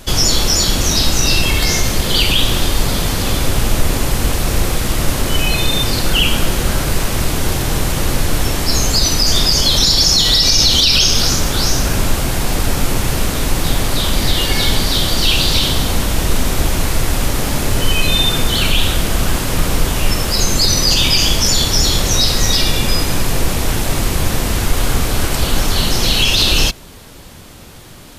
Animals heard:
Common Yellowthroat, Indigo Bunting, Ovenbird, Red-eyed Vireo, Wood Thrush